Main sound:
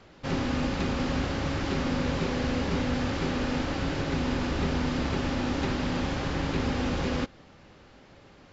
slide rail